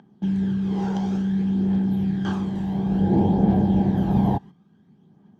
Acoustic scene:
elevator